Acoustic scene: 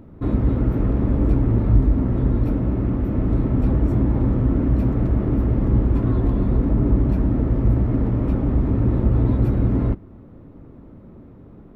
car